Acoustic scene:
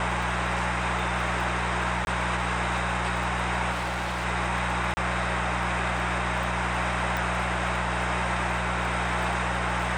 subway station